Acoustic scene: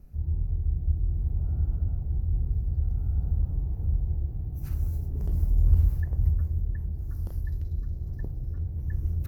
car